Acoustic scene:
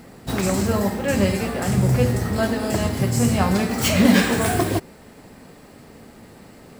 cafe